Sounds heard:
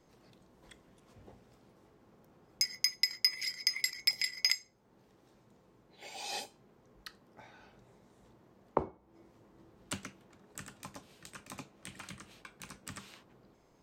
cutlery dishes, keyboard typing